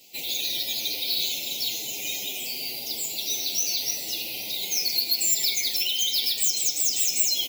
20200603-041812-Bird Song Garden - Early Morning In Suburbs
Birdsong recorded very early in the morning, in the suburbs of a Danish town. Recording made in the month of May.
Scandinavia, ambience, suburbs, animals, ambient, Denmark, field-recording, outdoor, bird, birds, spring, early, morning, nature, birdsong